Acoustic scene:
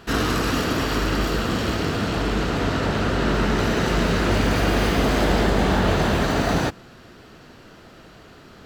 street